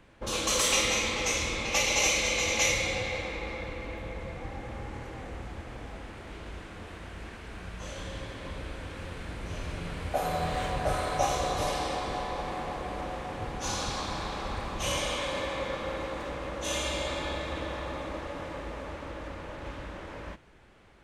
Pushing the microphone against a metal fence and then hitting it. The
resulting sound is mostly the vibrations of the about 30 meter long
fence. Quite spectacular.
metal-fence, field-recording, resonate